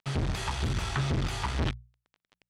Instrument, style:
drum kit, jazz